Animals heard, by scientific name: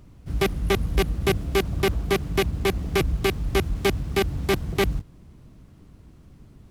Kikihia muta